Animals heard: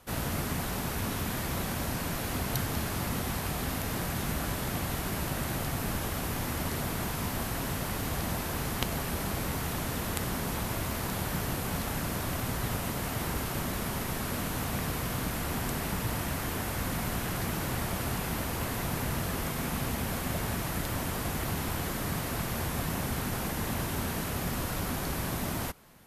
Gray-crowned Rosy-Finch